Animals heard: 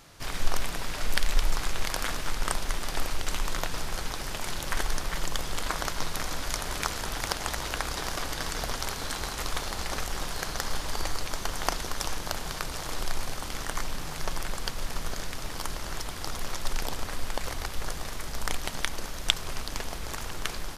Winter Wren